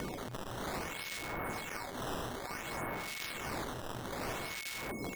Marina in Kolding (Denmark) in wind
boats, denmark, flag, harbour, marina, poles, wind